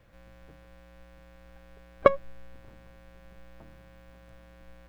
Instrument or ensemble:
electric guitar